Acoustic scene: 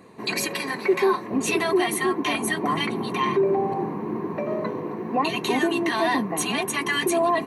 car